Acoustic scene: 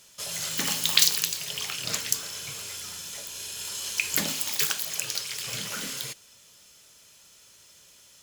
restroom